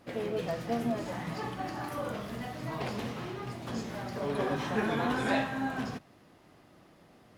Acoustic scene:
crowded indoor